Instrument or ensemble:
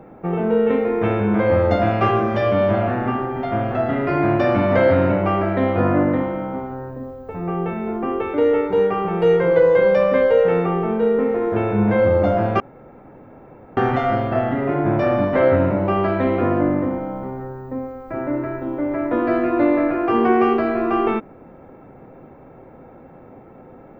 solo piano